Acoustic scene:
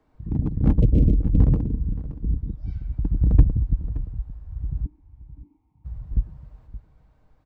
residential area